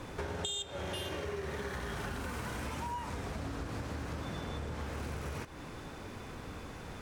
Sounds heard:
motor vehicle (road), vehicle